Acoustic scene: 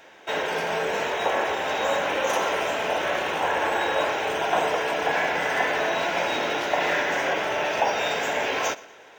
subway station